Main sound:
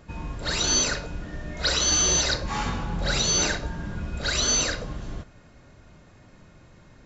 slide rail